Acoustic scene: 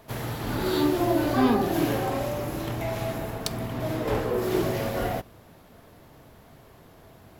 cafe